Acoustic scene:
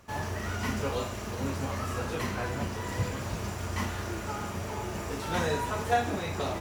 cafe